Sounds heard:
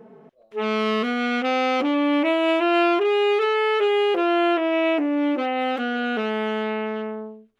wind instrument and woodwind instrument, musical instrument, music